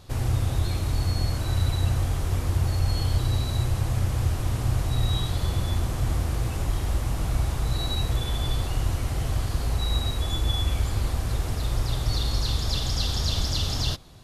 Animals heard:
Black-capped Chickadee, Ovenbird